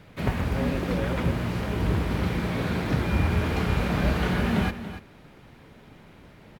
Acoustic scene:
residential area